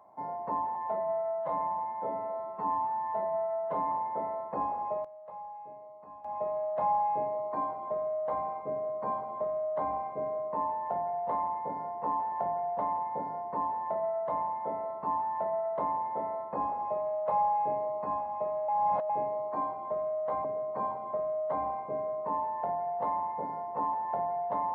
Dark loops 014 piano 80 bpm
80, 80bpm, bass, bpm, dark, loop, loops, piano